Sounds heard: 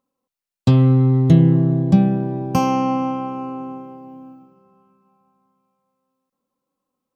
guitar, plucked string instrument, musical instrument, music